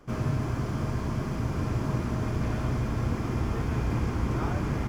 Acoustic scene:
subway